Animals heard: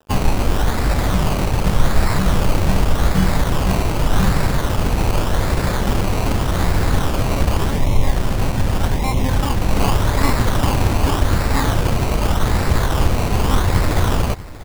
Egyptian Goose